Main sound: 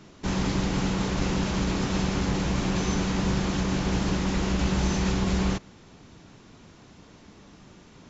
pump